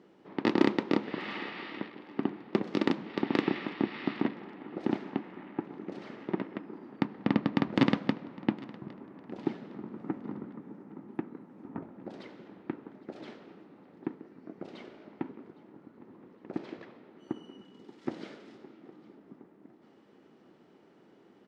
Fireworks without or with not so much peaks.